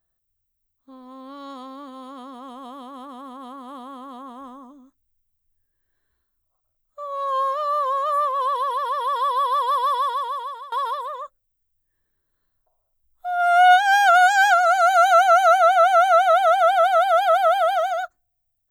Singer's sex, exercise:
female, long tones